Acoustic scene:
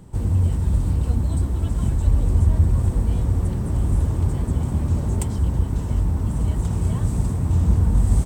car